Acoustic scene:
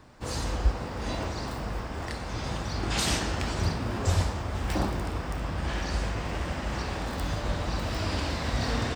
residential area